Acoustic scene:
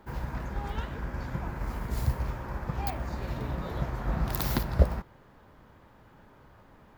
park